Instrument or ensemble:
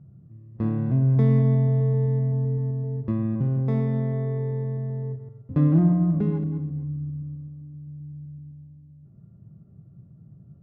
acoustic guitar